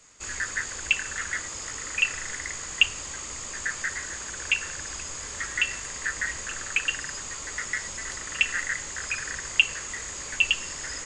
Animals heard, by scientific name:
Boana bischoffi, Sphaenorhynchus surdus